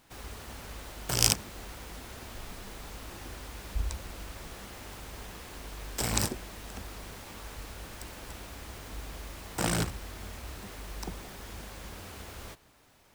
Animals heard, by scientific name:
Chorthippus bornhalmi